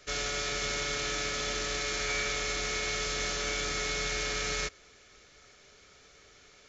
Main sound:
pump